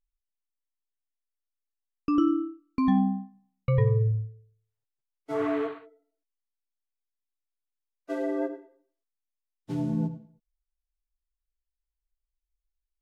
Menu sounds
The sounds that I made and they sound like Playstation 3 and Discord